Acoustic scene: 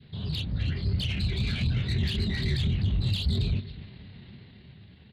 park